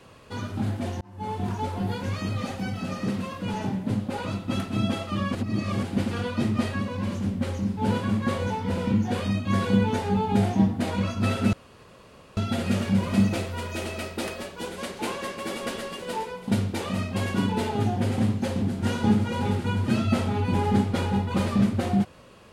Folk Music Family Band playing on street in Hermosillo